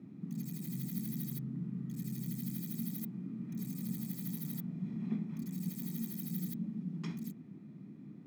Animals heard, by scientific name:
Parnassiana parnassica